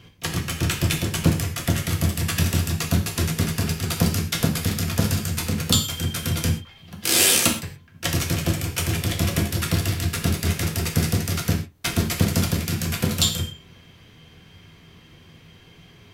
picht-type-writer
Sound of Pitch's typewriter for the blind. Typing, noise of paper and bell are recorded.